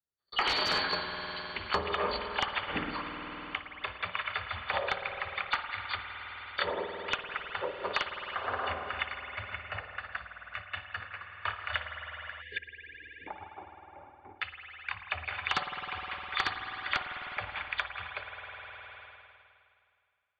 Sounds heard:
keyboard typing, keychain